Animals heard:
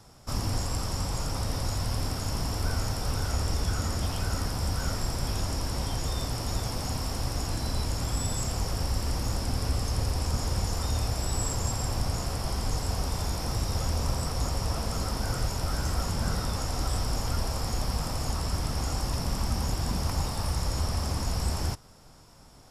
American Crow, Cedar Waxwing